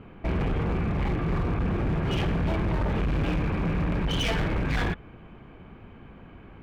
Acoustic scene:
subway